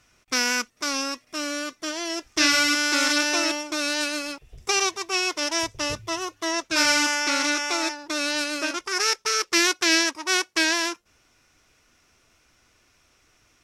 My little aaaaaaaaaaaaaaaaaa
kazoo, MLP-song